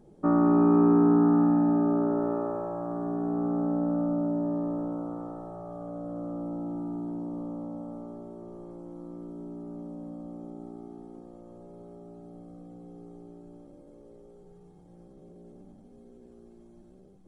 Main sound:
piano